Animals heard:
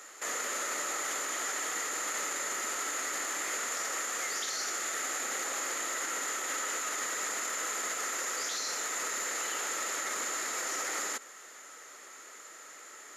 Cabanis's Wren